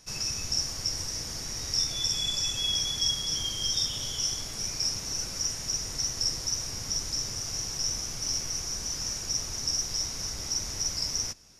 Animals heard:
Amazonian Grosbeak